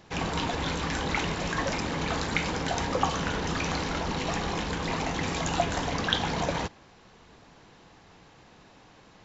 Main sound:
pump